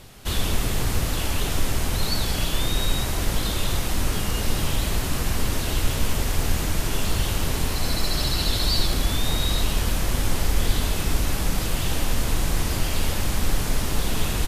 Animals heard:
Eastern Wood pewee, Pine Warbler, Red-eyed Vireo